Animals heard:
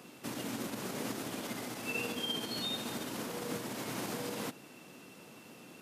Hermit Thrush, Mourning Dove